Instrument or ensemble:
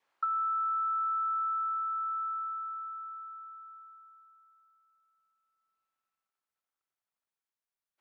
vibraphone